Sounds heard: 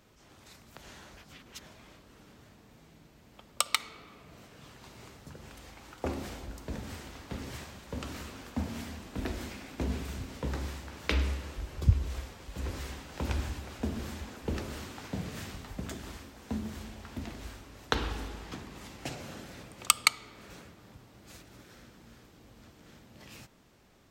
footsteps, light switch